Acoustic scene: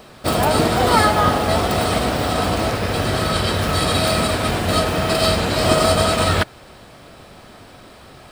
residential area